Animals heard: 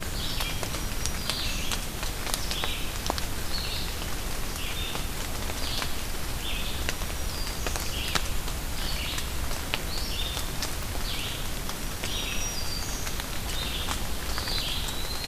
Black-throated Green Warbler, Eastern Wood pewee, Red-eyed Vireo